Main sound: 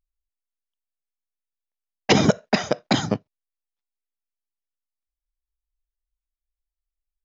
cough